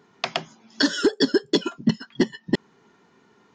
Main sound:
cough